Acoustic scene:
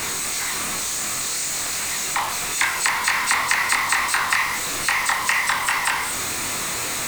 kitchen